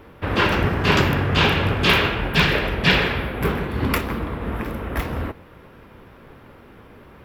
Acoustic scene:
residential area